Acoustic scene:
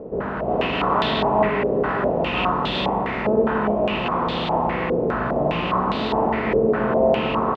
cafe